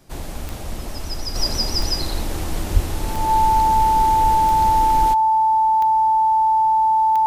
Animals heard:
Yellow-rumped Warbler